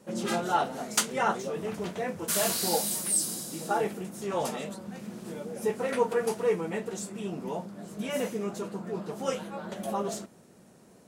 20160814 bus.guide.02
A guide talks in Italian during a vertiginous 'navetta' (shuttle bus) ride taking tourists from Serru Lake to Colle del Nivolet, in the Alps (Gran Paradiso National Park, Piedmont Region, Italy). PCM-M10 recorder with internal mics
road, Italian, bus, mountains, voice, field-recording, male, tour